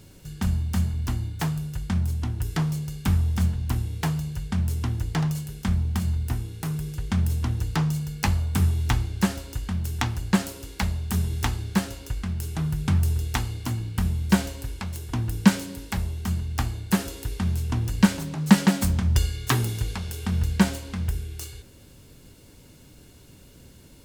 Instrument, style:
drum kit, latin